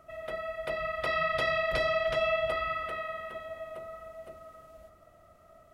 Detuned Piano Simple 4
series of broken piano recordings
made with zoom h4n
anxious, dark, destroyed, haunted, horror, macabre, untuned, upright-piano